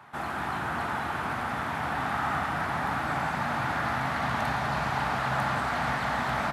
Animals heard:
Blue Jay